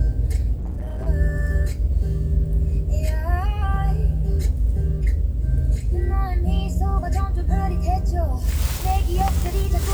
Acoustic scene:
car